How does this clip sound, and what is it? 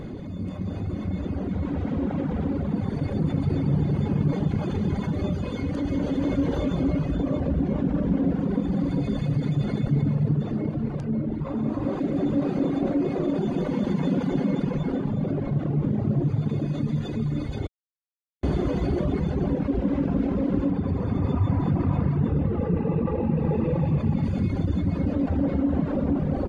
In the belly of the beast
A soundscape I created for fun that can best be described as sounding like standing inside some kind of giant living monster.
Created using a voice sample reversed and slowed down and a drum sample slowed down.